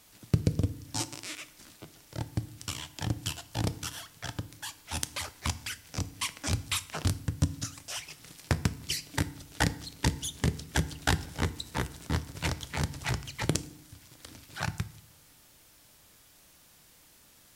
a set of samples created using one household item, in this case, bubblewrap. The samples were then used in a composition for the "bram dare 2"
it beats watching telly.........
bubblewrap, dare2